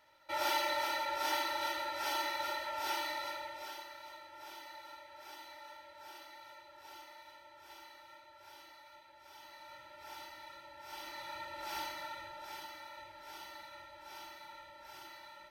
Delayed Cinematic Bell 2
An echoing climax effect with multiple filters applied.
Delay and reverb added in Audacity.
echo, delay, epic, climax, ring, effect, cinematic, bell, trailer, ringing, transition, reverb